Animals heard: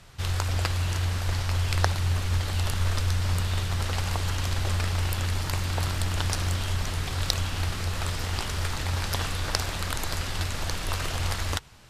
Red-eyed Vireo